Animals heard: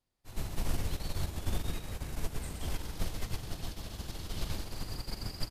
Chipping Sparrow, Eastern Wood pewee, Pine Warbler, Red-breasted Nuthatch, Unknown